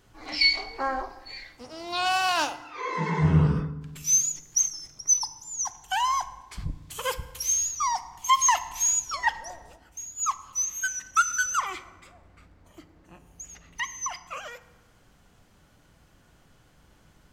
This is a morphagene reel with an assortment of animal noises.